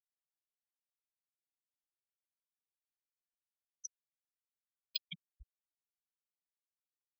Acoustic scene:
restroom